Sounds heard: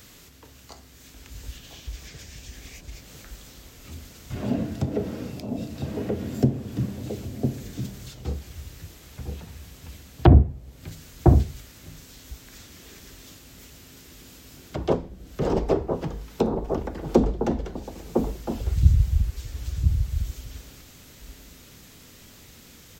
wardrobe drawer open close, window open close